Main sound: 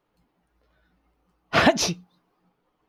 sneeze